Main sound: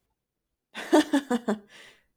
laughter